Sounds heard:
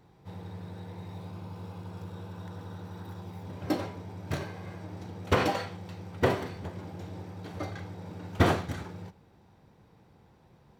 microwave, wardrobe drawer open close